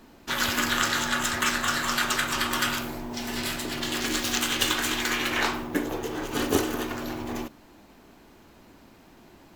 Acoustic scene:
restroom